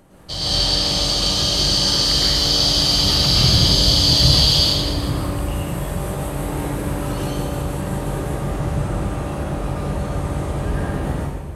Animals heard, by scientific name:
Psaltoda plaga